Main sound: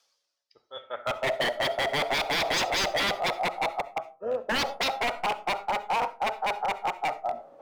laughter